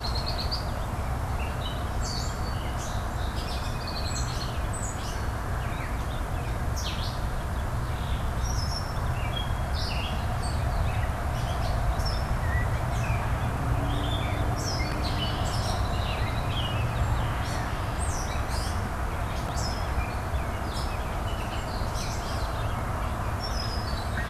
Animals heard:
Gray Catbird, Red-winged Blackbird